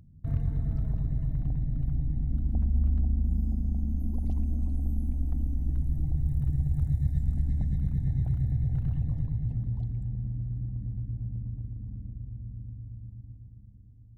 Underwater ambience
ambiance, ambience, ambient, atmosphere, background, ocean, underwater